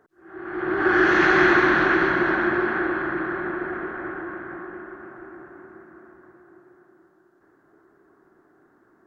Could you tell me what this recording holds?
Perfect sound to give someone the chills! Created with AudaCity